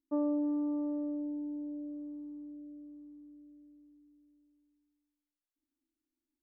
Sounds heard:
bass guitar, guitar, plucked string instrument, musical instrument, music